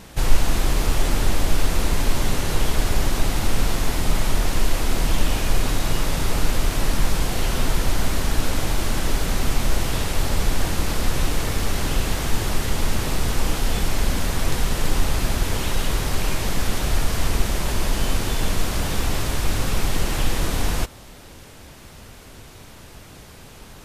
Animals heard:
Hermit Thrush, Red-eyed Vireo